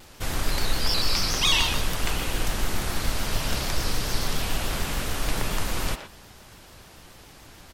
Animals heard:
Black-throated Blue Warbler, Ovenbird, Red-eyed Vireo, Yellow-bellied Sapsucker